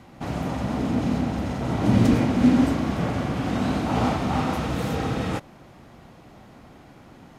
Every field recordist has to do trains and subways eventually. Heres riding the L.A Subway.